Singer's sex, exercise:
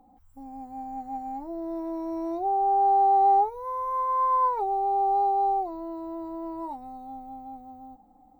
male, arpeggios